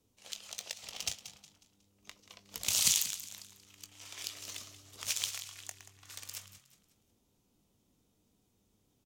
paper crumble
paper being crumbled
OWI, crumble, paper